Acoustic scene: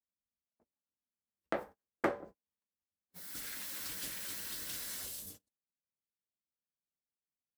kitchen